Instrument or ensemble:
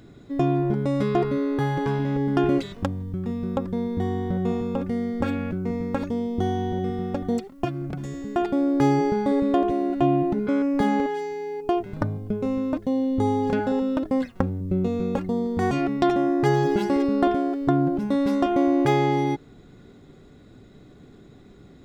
acoustic guitar